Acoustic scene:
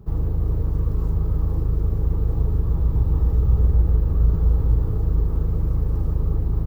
car